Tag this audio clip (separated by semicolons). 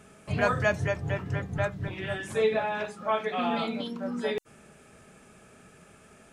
bored; free; fun; random; saturday; silly; sound; techno